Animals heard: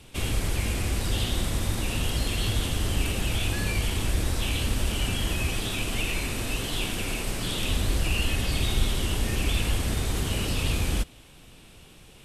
Red-eyed Vireo, Scarlet Tanager